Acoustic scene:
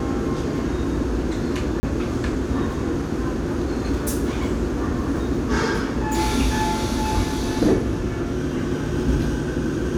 subway